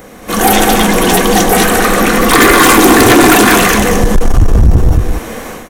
Content warning
this is a short clip of me peeing